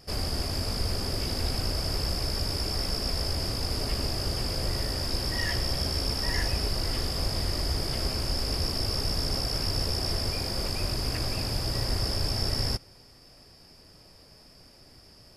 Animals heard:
Blue Jay